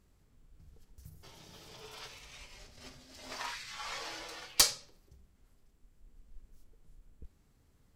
Marble rolling on a stone bathroom floor and inside a bathtub.